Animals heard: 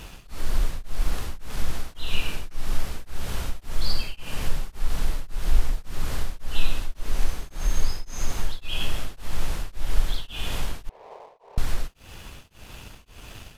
Black-throated Green Warbler, Eastern Wood pewee, Red-eyed Vireo